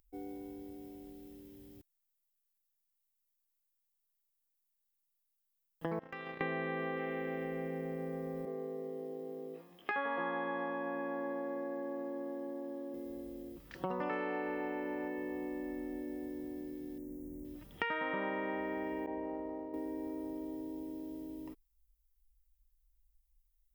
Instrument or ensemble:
electric guitar